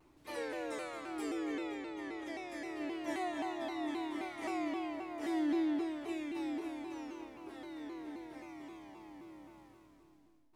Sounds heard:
harp, musical instrument, music